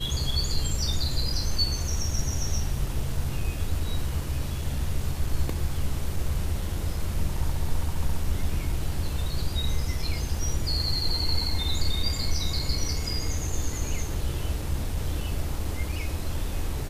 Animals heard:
American Robin, Downy Woodpecker, Hermit Thrush, Pileated Woodpecker, Winter Wren